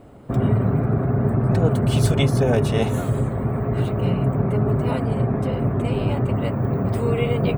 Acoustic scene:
car